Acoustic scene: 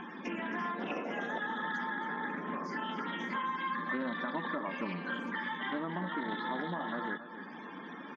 restaurant